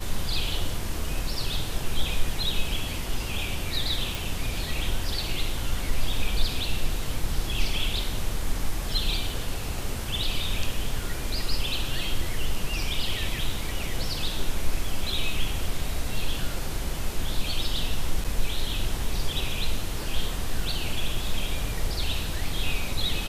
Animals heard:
Red-eyed Vireo, Rose-breasted Grosbeak